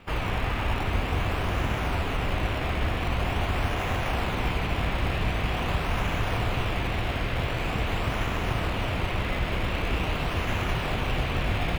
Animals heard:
Cedar Waxwing